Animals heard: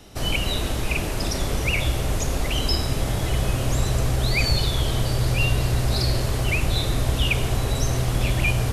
Eastern Wood-Pewee, Gray Catbird